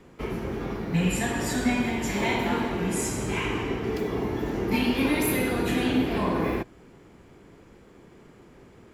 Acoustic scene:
subway station